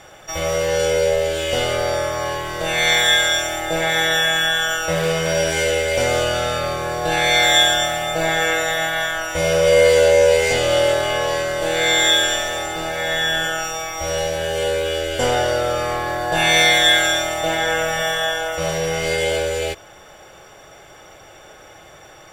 Drone sound of indian Flat Tanpura in E with 5th and 8th. Recorded by Audiotechnica clip microphone.